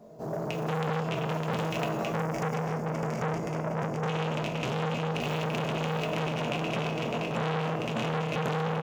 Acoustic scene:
park